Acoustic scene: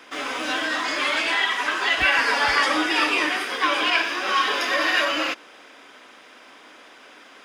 restaurant